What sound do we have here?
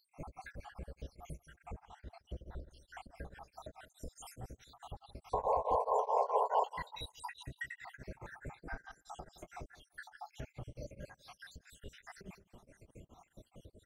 Recorded in Bangkok, Chiang Mai, KaPhangan, Thathon, Mae Salong ... with a microphone on minidisc